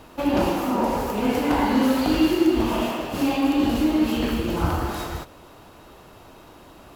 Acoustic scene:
subway station